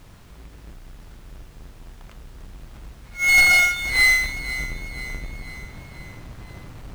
Gate Creak
The creaking of a gate at nighttime. Made using a gate. And darkness.
groan, spooky, eerie, gate, graveyard, horror, gothic, night, creak, hinge, metal